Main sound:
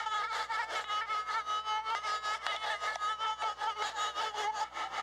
mosquito